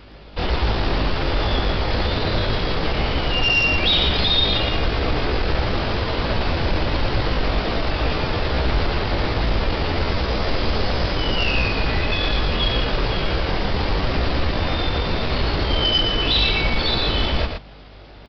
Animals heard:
Hermit Thrush, Orange-crowned Warbler